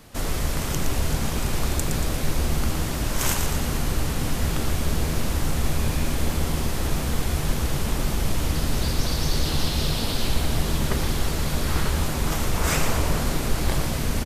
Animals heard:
Northern Waterthrush